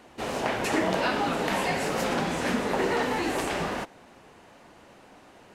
The sound of people walking by me as I am standing just off the gallery situated in the Brussels city center. Tried to avoid the heavy reverb of the space. Some of it is still caught. Recorded with a Nagra ARES-M and the Nagra NM-MICS-II stereo mic.
phonography, people, city, citynoise, streetnoise, outdoor, field-recording